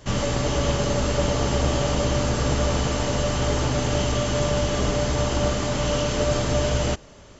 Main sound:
fan